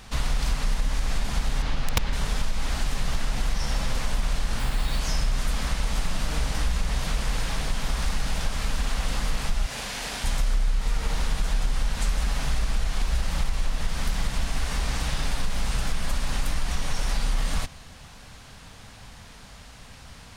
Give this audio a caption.
Semi-urban ambience 1
Semi-urban ambience recorded using Samson Go Mic. Sounds of wind, drizzle (light rain), vehicle horn, birds chirping and woodcutting can be heard in distance.
Recorded by Joseph
ambience, birds-chirping, drizzle, field-recording, wind